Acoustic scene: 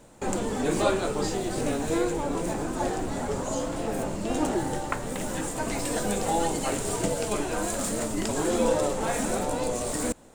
crowded indoor